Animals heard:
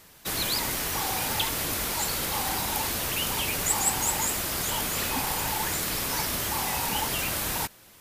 Red-cheeked Cordonbleu, Ring-necked Dove